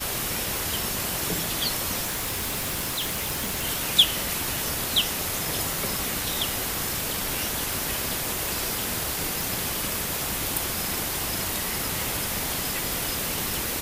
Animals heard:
Scarlet-chested Sunbird